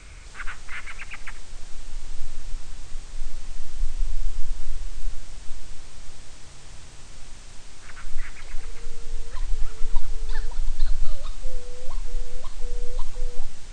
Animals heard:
Band-rumped Storm-Petrel, Hawaiian Petrel